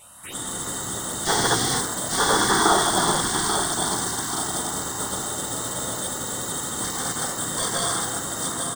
20160719 barking.night.56
Medium-sized dogs barking from various distances and angles. Crickets in background. Recorded near Madrigal de la Vera (Cáceres Province, Spain) using Audiotechnica BP4025 > Shure FP24 preamp > Tascam DR-60D MkII recorder.
barking, country, dogs, farm, field-recording, nature, night, summer